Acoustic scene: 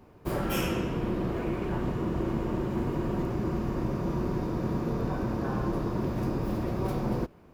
subway